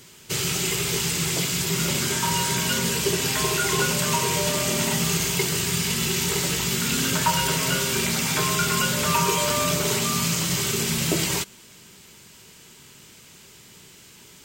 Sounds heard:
phone ringing, running water